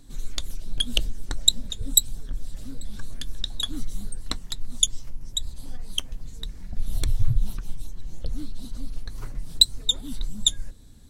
Writing on a white board in my office in marker